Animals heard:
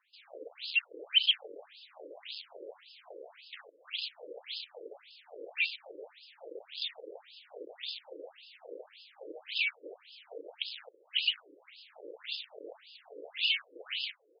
Common Bulbul